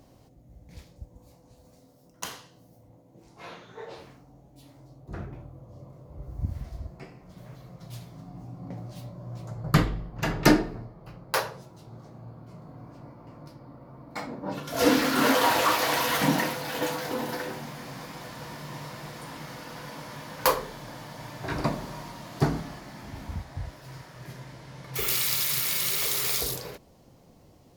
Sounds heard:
door open close, footsteps, light switch, running water, toilet flushing